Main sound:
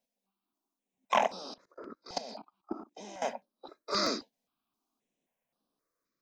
throat clearing